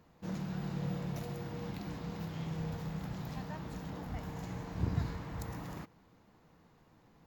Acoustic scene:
street